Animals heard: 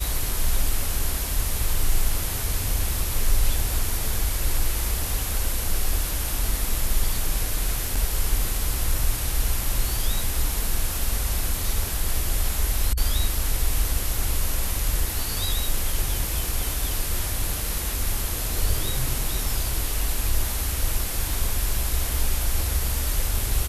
Hawaii Amakihi